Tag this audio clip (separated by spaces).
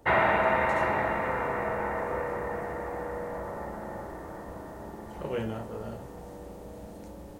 industrial effect horror fx acoustic piano sound sound-effect soundboard